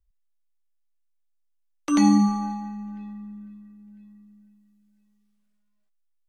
notification 3 (bad)
game sound for a negative action
bad, game, notification, ping